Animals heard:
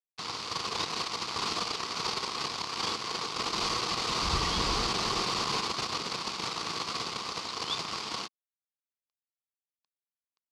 House Finch